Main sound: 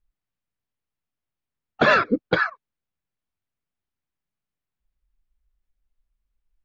cough